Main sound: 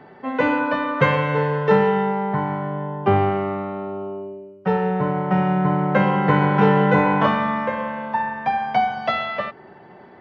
piano